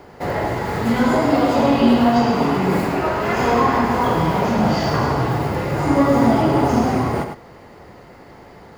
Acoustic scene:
subway station